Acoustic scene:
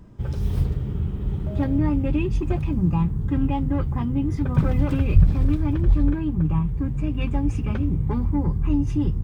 car